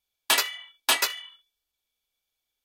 Hit on metal
You hit two metal poles together.